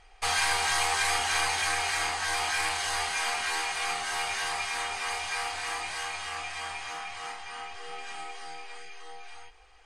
motorgn M48 10 alt 01
My dad had an old beat-up mouth organ, which was double tuned, in micro-tones to give a shimmering vibrato effect. I loved to just explore the overtones, and recompose them to make complex chords.
chord, mouth-organ, processed